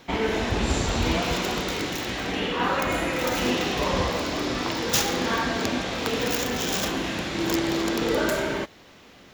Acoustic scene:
subway station